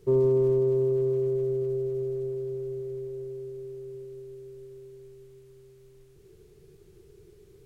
C, on a nylon strung guitar. belongs to samplepack "Notes on nylon guitar".